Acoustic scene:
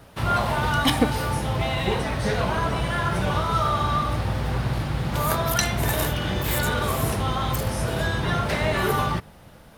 restaurant